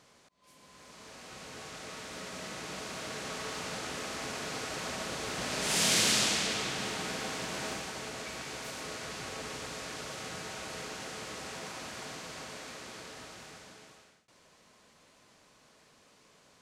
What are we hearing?
steel factory002
Unprocessed stereo recording in a steel factory.
industrial, noise